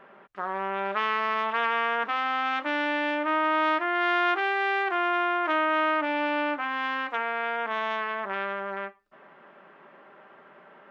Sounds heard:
trumpet, brass instrument, musical instrument, music